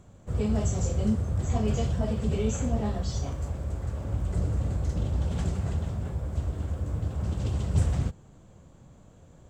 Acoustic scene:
bus